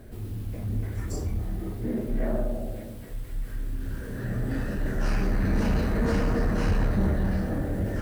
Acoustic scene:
elevator